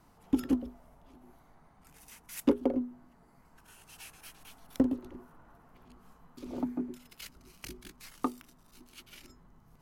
Apples slicing
Foley used as sound effects for my audio drama, The Saga of the European King. Enjoy and credit to Tom McNally.
This is a succession of sounds of me cutting up a raw apple with an almost sharp knife above a chopping board. There's an interesting wrenching / tearing sound of the cellulose fibres separating and a jaunty bomp as they fall onto the board. The sounds can be useful for SFX of breakages, scrapes and organic monster sounds. Would probably sound interesting when slowed down. The track needs some cleaning up as some traffic sounds are audible in the background.